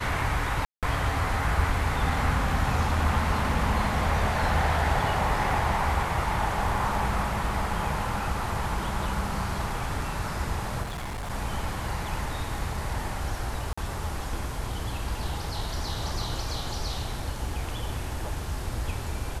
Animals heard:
Ovenbird